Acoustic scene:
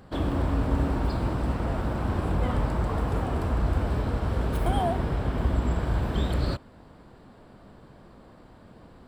park